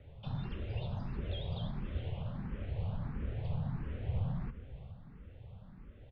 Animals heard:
Hermit Thrush, Indigo Bunting